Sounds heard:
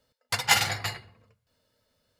cutlery and silverware, dishes and pots and pans, domestic sounds and home sounds